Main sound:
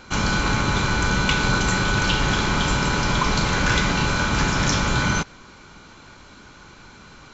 pump